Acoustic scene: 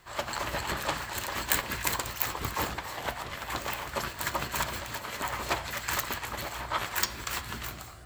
kitchen